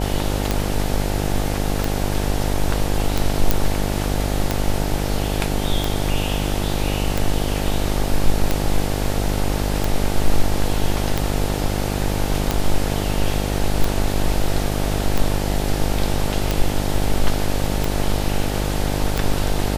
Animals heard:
Ovenbird, Red-eyed Vireo, Scarlet Tanager